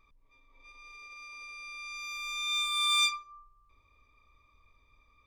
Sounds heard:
bowed string instrument, musical instrument, music